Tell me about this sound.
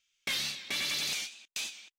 Skipping Record
A few sample cuts from my song The Man (totally processed)
glitchbreak, glitch, breakcore, freaky, techno